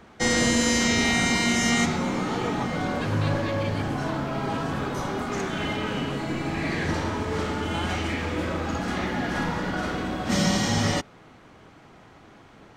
Prater 5 Karussell b
Recordings from "Prater" in vienna.
field-recording, vienna, prater, leisure-park, people